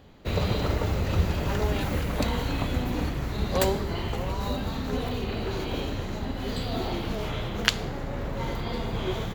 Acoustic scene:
subway station